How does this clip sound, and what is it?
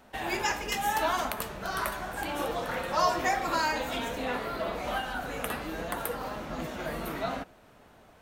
Loyola Field
Loyola High School Field Recording
pong, ping, school, recording, field, loyola, high